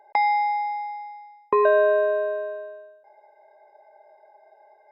FM Elevator bell
THE Elevator bell of all bells
effect, bell, elevator